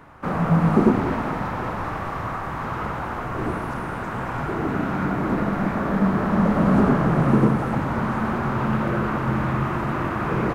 highway noise, underneath 183A tollway
Standing underneath Highway 183A, just a little way off the Brushy Creek Regional Trail near Twin Lakes Park. You can hear the thumps as the cars drive over the seams in the pavement of the bridge overhead.
Recorded with Olympus LS-10, using the built-in mics.
Edited and normalized in Audacity.
field-recording, road, cars, overpass, highway